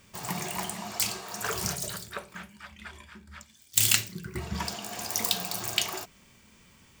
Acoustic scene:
restroom